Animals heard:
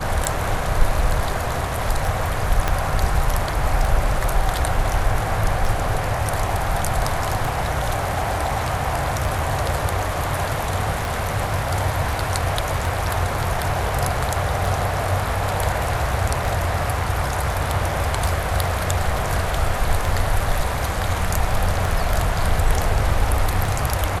Black-capped Chickadee